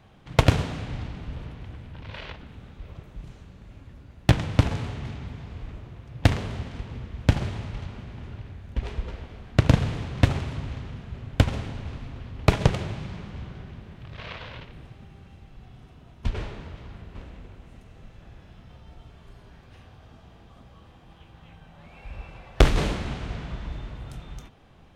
fireworks small pops Montreal, Canada
pops, small, fireworks, Canada, Montreal